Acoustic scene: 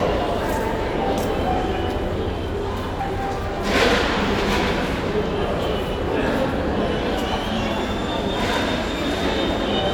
crowded indoor